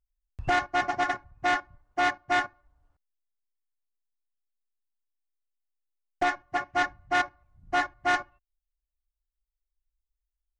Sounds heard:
vehicle horn and car horn and honking, car, motor vehicle (road), vehicle, alarm